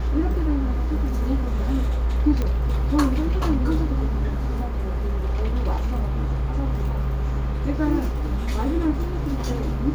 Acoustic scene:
crowded indoor